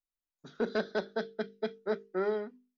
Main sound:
laughter